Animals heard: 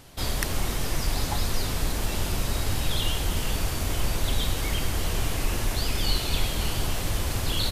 Blue-headed Vireo, Chestnut-sided Warbler, Eastern Wood pewee, Mourning Warbler